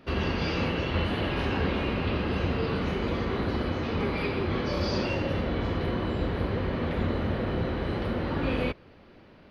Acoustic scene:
subway station